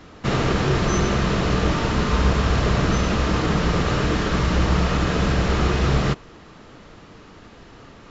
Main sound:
fan